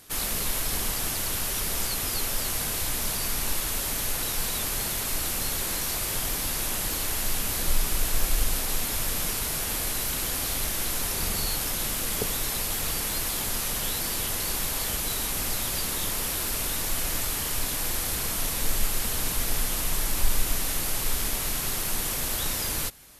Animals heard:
Eurasian Skylark, Hawaiian Hawk